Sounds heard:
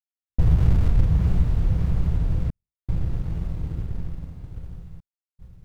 boom, explosion